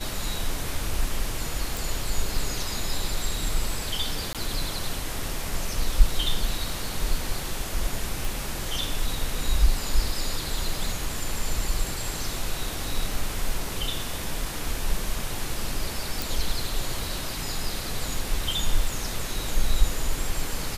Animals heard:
Golden-crowned Kinglet, Mountain Chickadee, Western Tanager, Yellow-rumped Warbler